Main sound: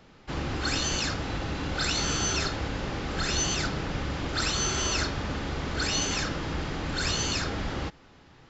slide rail